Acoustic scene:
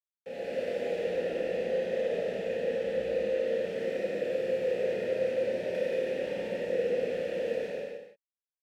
subway